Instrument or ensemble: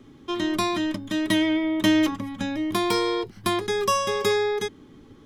acoustic guitar